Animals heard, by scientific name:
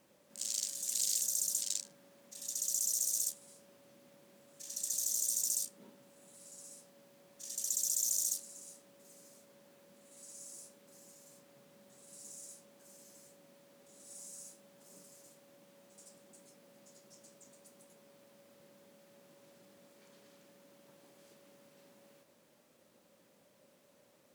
Chorthippus eisentrauti